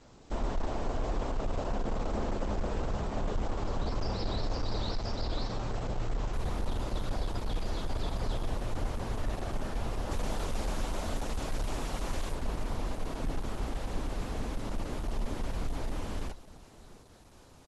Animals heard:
Common Yellowthroat, Ovenbird